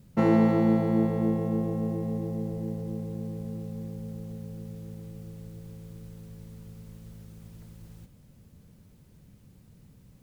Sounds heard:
acoustic guitar, strum, guitar, plucked string instrument, musical instrument, music